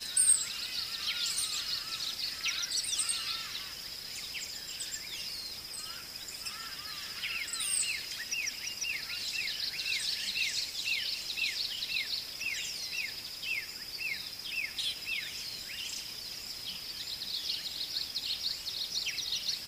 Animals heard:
Black-backed Puffback, Red-faced Crombec, Southern Black-Flycatcher